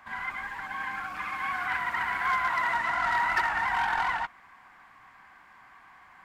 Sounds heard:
car, motor vehicle (road), vehicle